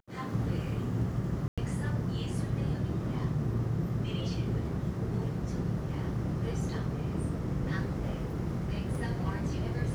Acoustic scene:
subway